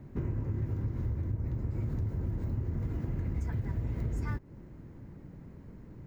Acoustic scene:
car